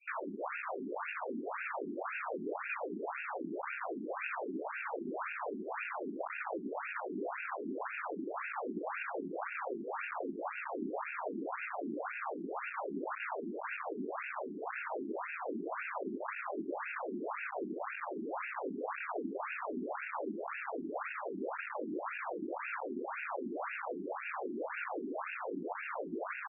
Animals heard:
Gray Catbird, Veery